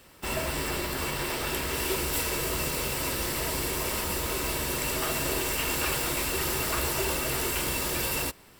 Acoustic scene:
restroom